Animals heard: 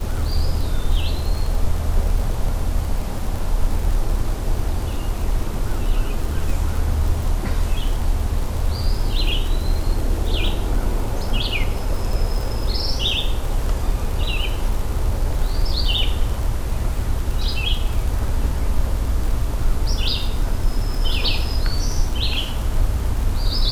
Black-throated Green Warbler, Eastern Wood pewee, Red-eyed Vireo